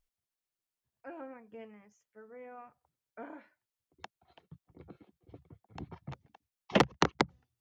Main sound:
sigh